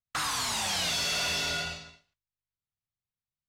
cymbal sample from Proteus FX distorted via Boss GX-700
beat, crash, cymbal, distorted, distortion, drum, fx, proteus, sample, trash, tube